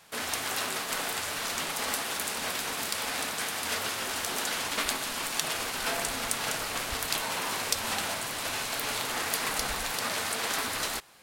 Rain, sheet roof
Field recording of the rain outside my house under a sheet roof with a Zoom H4n Pro. I equalized cutting the low frequencies.
In the foreground is a water stream hitting a concrete sidewalk and the sheet roof, and in the background some birds singing occasionally.
12 seconds of silence escaped me at the end.
weather, rain, field-recording, ambience